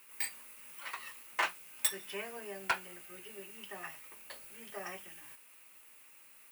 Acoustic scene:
restaurant